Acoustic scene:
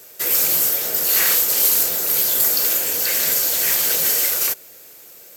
restroom